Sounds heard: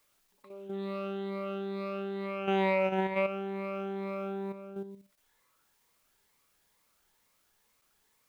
wind instrument and woodwind instrument, musical instrument, music